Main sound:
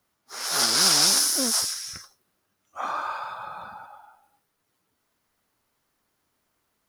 sigh